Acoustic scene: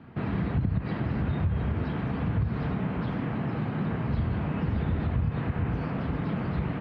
park